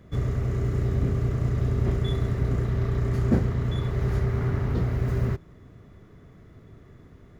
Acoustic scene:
bus